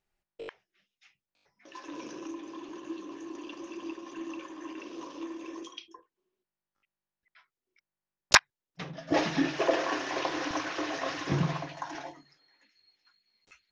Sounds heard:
running water, toilet flushing